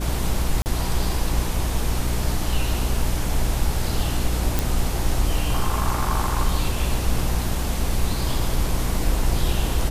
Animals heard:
Hairy Woodpecker, Red-eyed Vireo